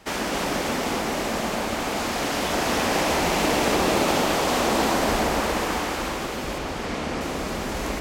waves beach medium close